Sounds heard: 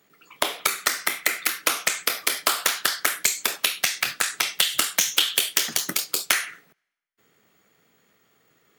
clapping, hands